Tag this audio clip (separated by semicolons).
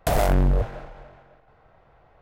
hardstyle; bass; kick